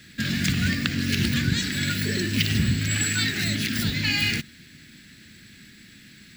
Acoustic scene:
park